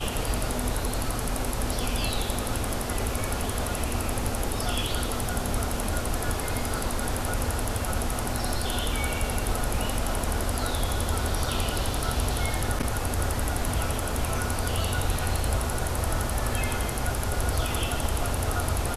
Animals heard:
Canada Goose, Red-eyed Vireo, Wood Thrush